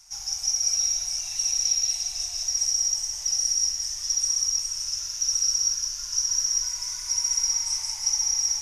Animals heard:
Black-faced Antthrush, Cobalt-winged Parakeet, Green Ibis